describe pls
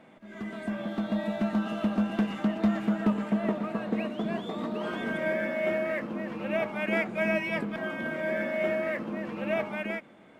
Sounds in the Zocalo (central city square) in Mexico City. 0.5" fade in and fade out, 10" sample.
field-recording, streetsound, mix